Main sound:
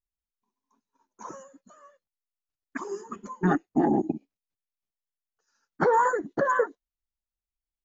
cough